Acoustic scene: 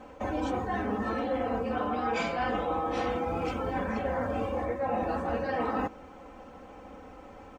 cafe